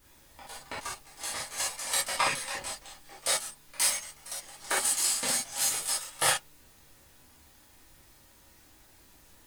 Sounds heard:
cutlery and silverware, domestic sounds and home sounds